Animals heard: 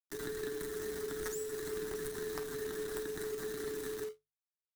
Iiwi